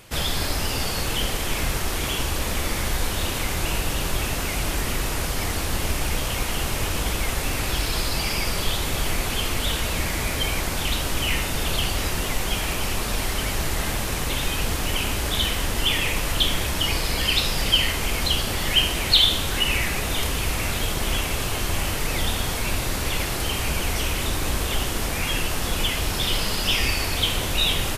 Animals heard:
American Robin